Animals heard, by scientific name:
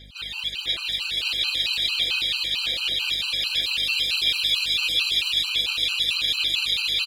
Henicopsaltria eydouxii